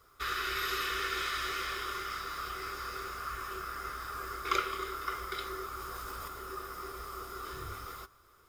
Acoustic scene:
residential area